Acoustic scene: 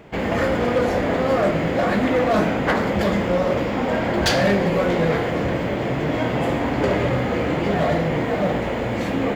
cafe